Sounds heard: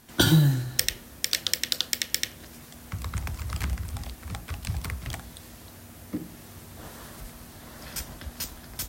keyboard typing